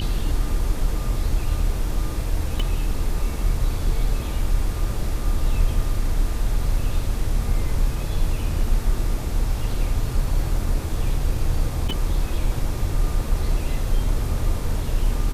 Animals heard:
Black-throated Green Warbler, Hermit Thrush, Ovenbird, Red-eyed Vireo